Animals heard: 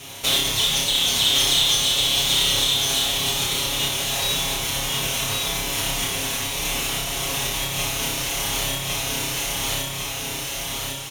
Hermit Thrush, Ovenbird